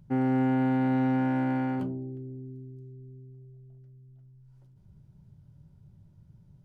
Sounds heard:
bowed string instrument, musical instrument, music